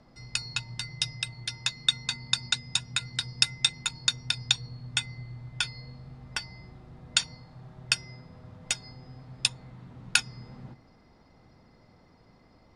tin-can
The sound was created by smacking a metal fork against a sidewalk.
metal, tapping, tin, tin-can